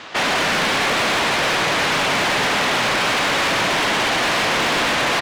02.05.2017: noise of Niagara Falls (Horseshoe Falls) in Ontario, Canada.